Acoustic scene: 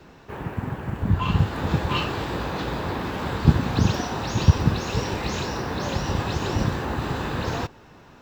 park